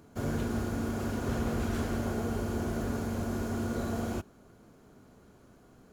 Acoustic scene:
subway station